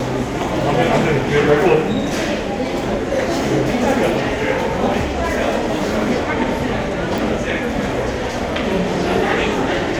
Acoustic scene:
crowded indoor